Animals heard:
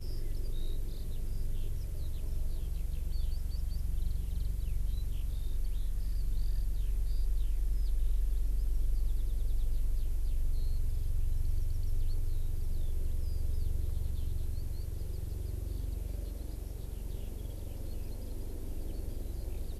Eurasian Skylark